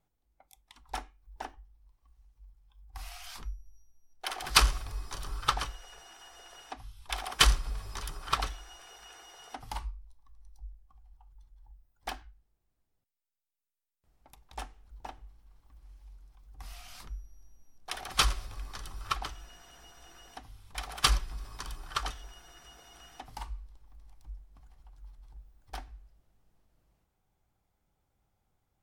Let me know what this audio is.
Epson Printer Stylus D68 no ink cartridge - multiple takes
Old Epson printer has this ink-check procedure if one of cartridges is missing. The head goes back and forth while integrated circuits inside are testing cartridge response. I couldn't let this one go.
office, print, epson, fax, printer, ink, machinery, no-cartridge, printing, cartridge